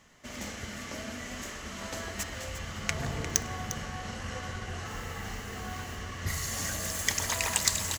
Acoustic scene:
restroom